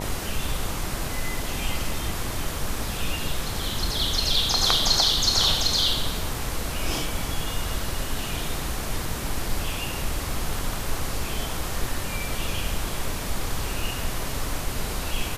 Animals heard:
Hermit Thrush, Ovenbird, Red-eyed Vireo